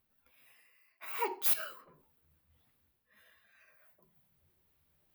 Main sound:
sneeze